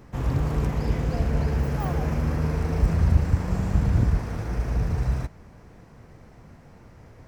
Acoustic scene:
street